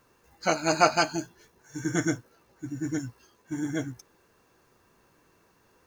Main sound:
laughter